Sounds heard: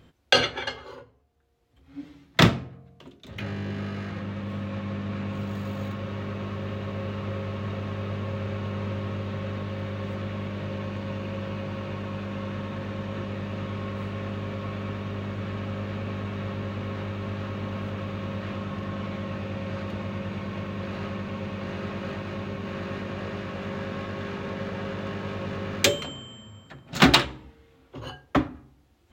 cutlery dishes, microwave